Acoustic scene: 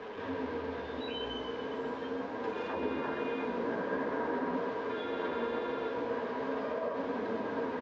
bus